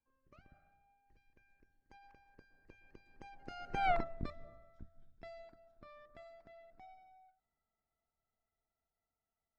solo loops 1
nice high guitar solo sounds